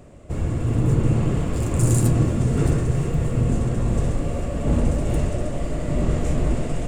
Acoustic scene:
subway